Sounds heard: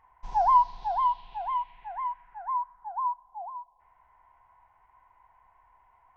bird vocalization and bird call and bird song, bird, wild animals, animal